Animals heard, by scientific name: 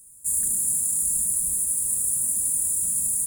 Tettigonia viridissima